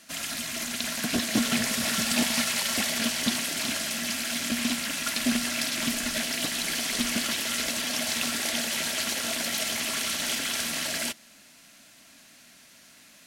This is the sound of an old tankless toilet, ca. 1945, with a flushometer mechanism being forced to cycle water for an extended period of time after flushing. Recorded with a Zoom H1N and it's internal microphones.